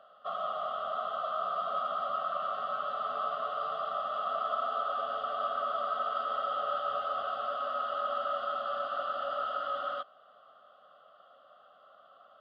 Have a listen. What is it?
Creepy atmosphere that builds both suspense and drama.
Another great sound to pair with would be this awesome creation by brian1967